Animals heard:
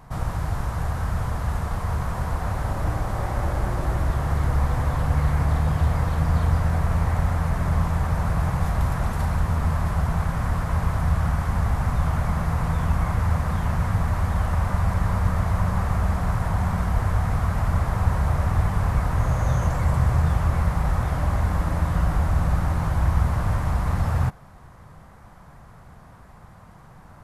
Blue-winged Warbler, Northern Cardinal